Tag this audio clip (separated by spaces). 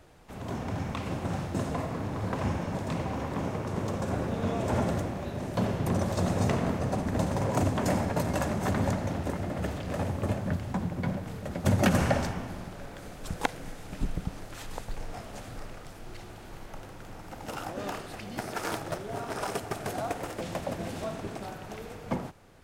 square field-recording Barcelona Pla roll